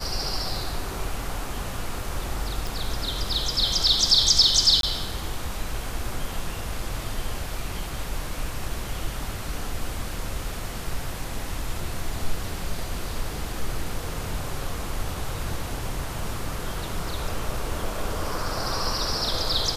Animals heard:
Ovenbird, Pine Warbler